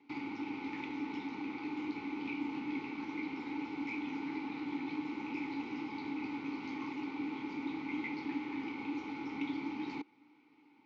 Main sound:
pump